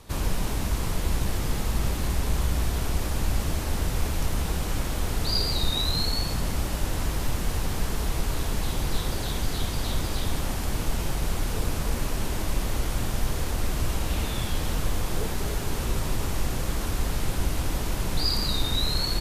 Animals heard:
Eastern Wood pewee, Ovenbird, Red-eyed Vireo